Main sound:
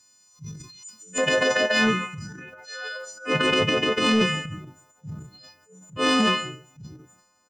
throat clearing